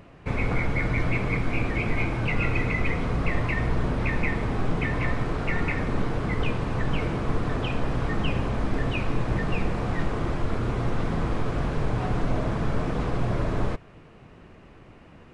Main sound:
siren